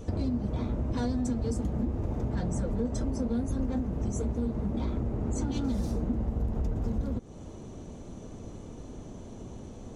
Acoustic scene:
bus